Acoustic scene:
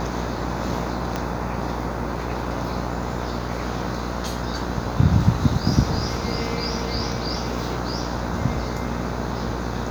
park